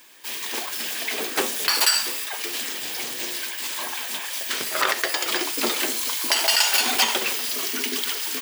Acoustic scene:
kitchen